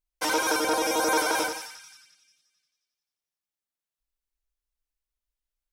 Retro Game Sounds SFX 171
sound-design, soundeffect, gameaudio, gameover, audio, freaky, shooting, electronic, weapon, effect, gamesound, gun, sounddesign, sfx